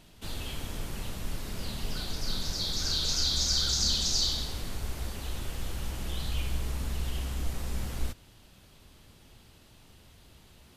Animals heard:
American Crow, Ovenbird, Red-eyed Vireo